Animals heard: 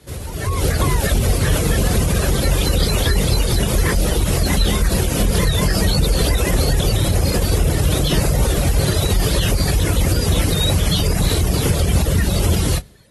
Erckel's Francolin, Eurasian Skylark, Hawaii Amakihi